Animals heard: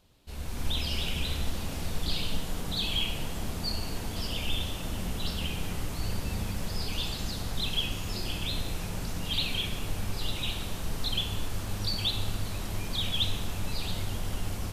Chestnut-sided Warbler, Red-eyed Vireo